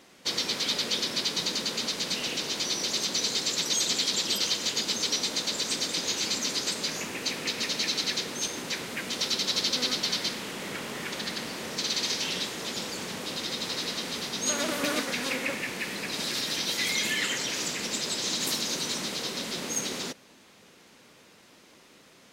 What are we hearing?
20120609 forest spring 02
Spring ambiance in Mediterranean forest, with wind noise and many birds calling (warblers, oriole, cuckoo). Recorded at the Ribetehilos site, Doñana National Park (Andalucia, S Spain)
golden-oriole, Mediterranean, warbler, cuckoo, oriolus, wind, spain, Donana, forest, woodpecker, doana, field-recording, spring